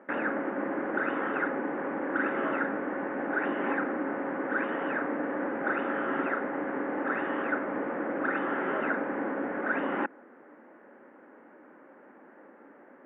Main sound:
slide rail